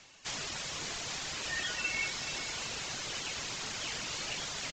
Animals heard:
Wood Thrush